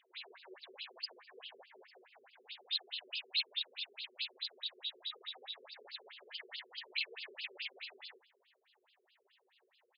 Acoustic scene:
residential area